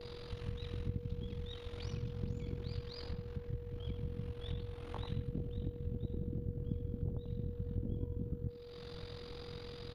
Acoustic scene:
residential area